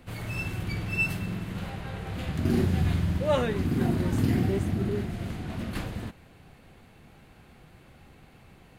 LS 34151 PH ManilaWalk
Walking in Manila, Philippines. (binaural, please use headset for 3D effect).
This binaural audio file is one of the recordings I made in Manila a few days before Christmas 2018, while I was rambling in the shops and in the crowded streets of Divisoria and Baklaran, which are two places where you can find many sellers and vendors who sell everything you’d like to buy...
Here, the record starts inside a shop, and I’m going out to walk in the street.
Recorded in December 2018 with an Olympus LS-3 and Soundman OKM I binaural microphones (version 2018).
Fade in/out and high pass filter at 80Hz -6dB/oct applied in Audacity.
ambience, atmosphere, Baklaran, binaural, buyers, car, city, crowd, Divisoria, engines, field-recording, horns, jeep, jeepney, mall, Manila, motorcycle, noise, people, Philippines, sellers, shops, soundscape, street, streets, talking, town, vehicles, vendors, voices